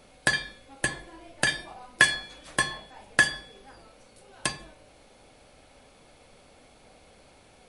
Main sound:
hammer